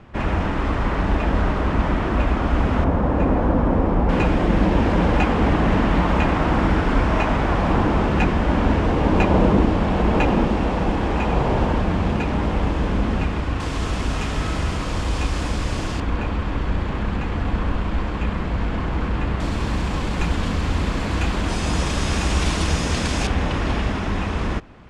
streetnoises, recorded in June 2011 at the crossing of Felberstraße / Linzerstraße / Johnstraße
noise, street, traffic